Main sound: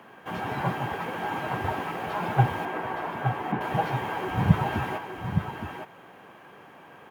laughter